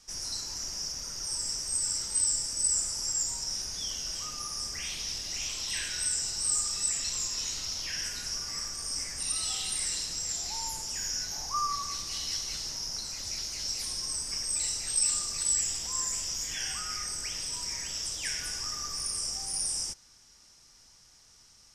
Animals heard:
Gray Antbird, Screaming Piha, Thrush-like Wren